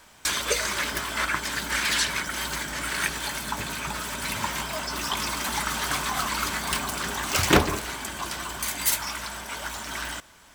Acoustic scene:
kitchen